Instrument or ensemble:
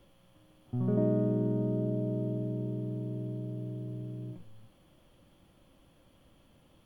electric guitar